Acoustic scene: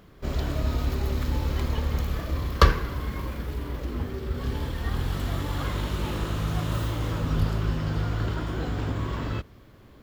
residential area